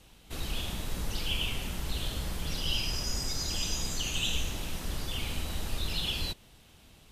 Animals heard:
Black-and-white Warbler, Black-throated Blue Warbler, Dark-eyed Junco, Red-eyed Vireo